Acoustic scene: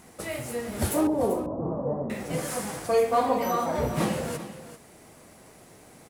crowded indoor